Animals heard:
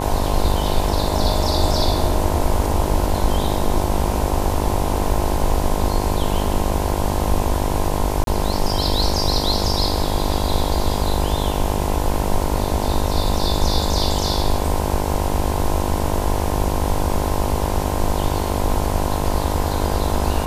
Blue-headed Vireo, Common Yellowthroat, Ovenbird